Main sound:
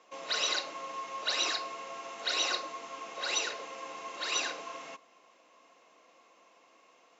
slide rail